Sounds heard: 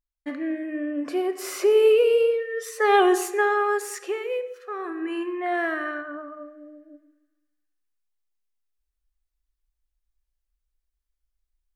female singing, human voice, singing